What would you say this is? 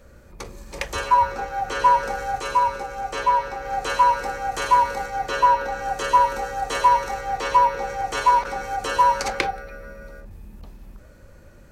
Käkikello lyö 12 nopeasti. Sekä kukkumiset että kellonlyönnit samanaikaisesti.
Paikka/Place: Suomi / Finland
Aika/Date: 1957